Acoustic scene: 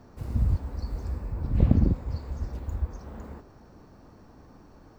residential area